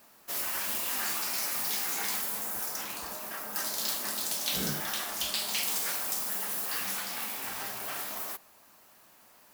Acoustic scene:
restroom